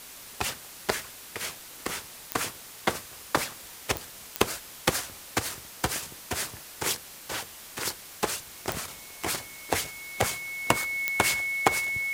Beating Carpet Rug Cleaning Hard Pack
Beat, field-recording, Fabric, Carpet, tempo, Hard, Beating, Clothes, Desert, Pack, Cotton, Sample, Fast, Indoors, Washing, Dust, Hot, Drum, Drying, Rug, Cleaning, Kitchen, Dry, Garden